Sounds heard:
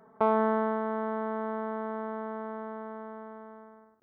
keyboard (musical), musical instrument, music